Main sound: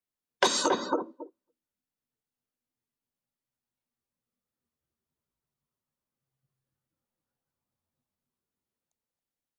cough